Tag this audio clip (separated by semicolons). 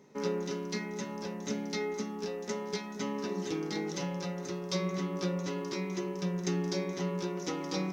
synth; original-music; free; bass; drum-beat; Folk; rock; guitar; voice; piano; percussion; drums; loop; loops; acoustic-guitar; beat; vocal-loops; harmony; sounds; melody; indie; whistle; samples; acapella; Indie-folk; looping